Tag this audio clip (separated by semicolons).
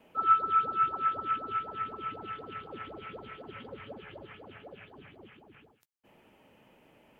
one-shot; instrument; metal